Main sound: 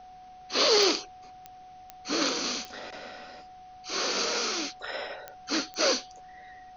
sneeze